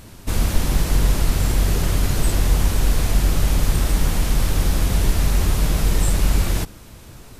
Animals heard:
Golden-crowned Kinglet